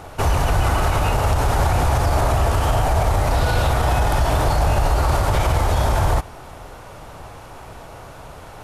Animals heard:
Northern Flicker, Red-winged Blackbird